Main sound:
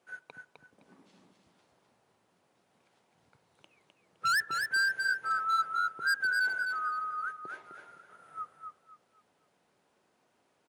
singing